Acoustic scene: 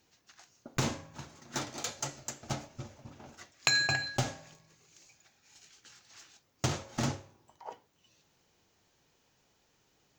kitchen